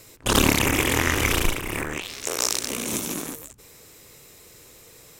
Juicy Fart2
Everybody has to try their hand at making fart noises. Recorded using a Blue Yeti Microphone through Audacity. No-post processing. As can probably be guessed, I made it using my mouth. This is a little more boisterous than the others.
fart, flatulence, liquidy, squish, squishy, thick, wet